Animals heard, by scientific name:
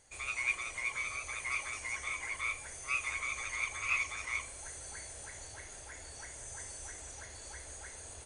Boana albomarginata, Leptodactylus notoaktites